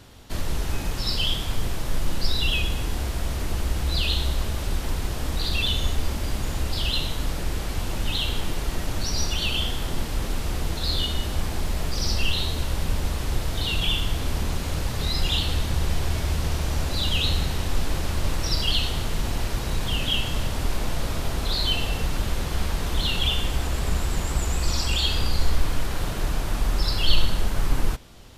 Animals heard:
Black-and-white Warbler, Black-throated Green Warbler, Red-eyed Vireo